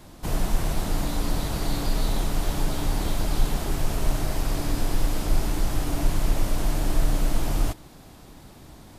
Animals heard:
Dark-eyed Junco, Ovenbird